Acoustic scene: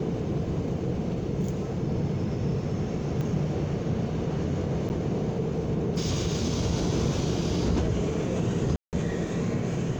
subway